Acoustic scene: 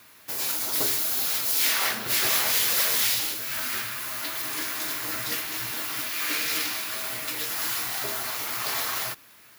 restroom